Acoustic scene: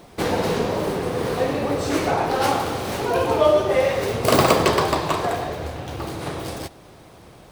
subway station